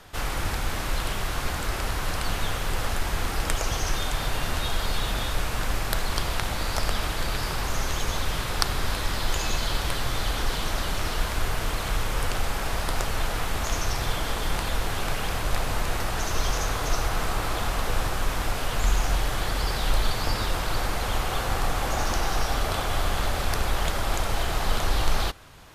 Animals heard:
Black-capped Chickadee, Common Yellowthroat, Ovenbird, Unknown